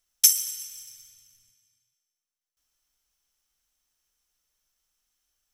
Tambourine Lo
drumpad, studio